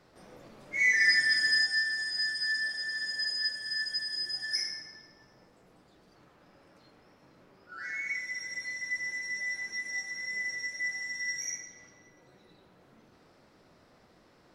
20060625.knife.sharpener
the whistle used by an itinerant knife sharpener, recorded in a narrow street in Sevilla, Spain /el silbato de un afilador, grabado en una calle estrecha de Sevilla
city, streetnoise, field-recording, whistle